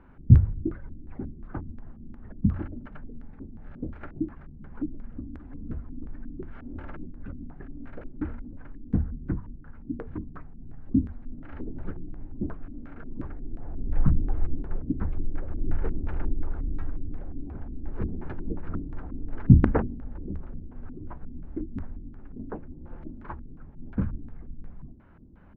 Moored sailboat interior in strong breeze
Recorded inside my moored sailboat on a windy morning. Straining ropes, choppy waves, complaining boat and wind in the rigging. Recorded with a Sony PCM-M10.